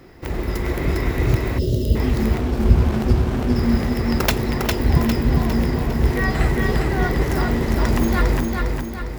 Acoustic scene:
residential area